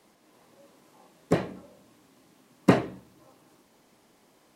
hit table
Hitting table with fist, moderate noise
moderate, ambient, noise, wooden, hitting-table